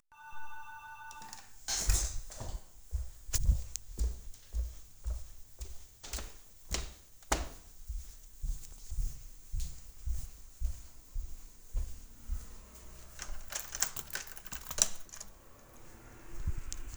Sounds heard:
bell ringing, door open close, footsteps, keyboard typing